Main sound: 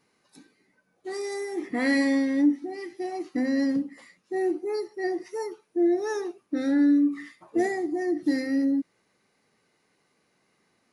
sigh